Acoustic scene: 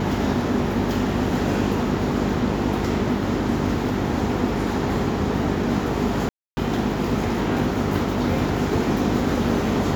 subway station